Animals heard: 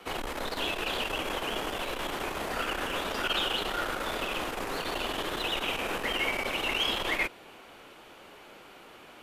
American Crow, Eastern Wood pewee, Red-eyed Vireo, Rose-breasted Grosbeak